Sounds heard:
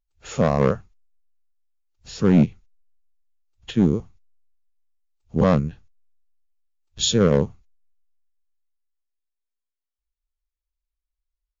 speech synthesizer, speech, human voice